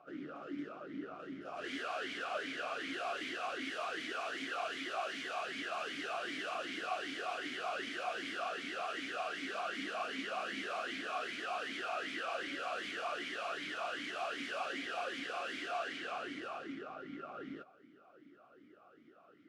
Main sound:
power saw